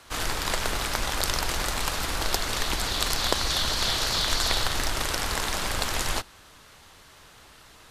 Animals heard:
Ovenbird